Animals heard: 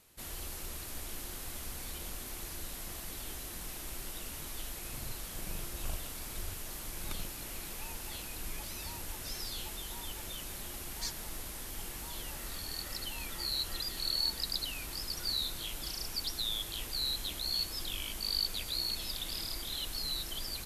Chinese Hwamei, Erckel's Francolin, Eurasian Skylark, Hawaii Amakihi